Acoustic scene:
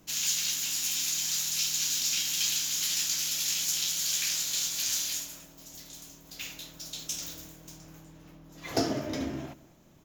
restroom